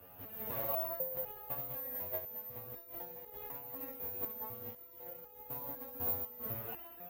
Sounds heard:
race car and auto racing, accelerating and revving and vroom, car, motor vehicle (road), vehicle, engine